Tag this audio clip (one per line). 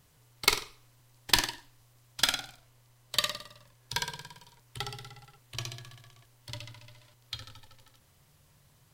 Weird
Noise
Recording